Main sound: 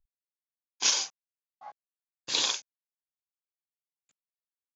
sniff